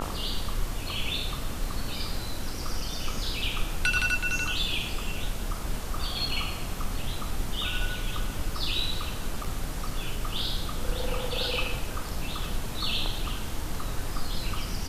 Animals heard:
Black-capped Chickadee, Black-throated Blue Warbler, Red-eyed Vireo